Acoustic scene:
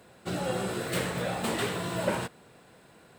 restaurant